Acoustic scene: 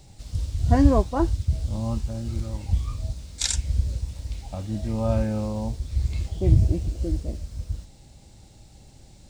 park